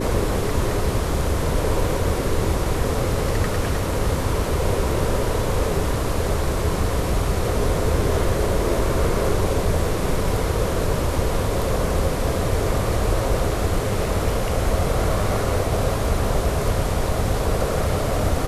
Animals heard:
unidentified bird